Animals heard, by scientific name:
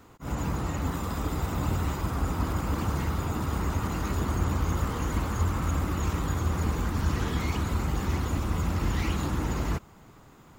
Meimuna opalifera